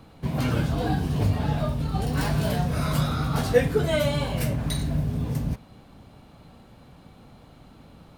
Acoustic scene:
crowded indoor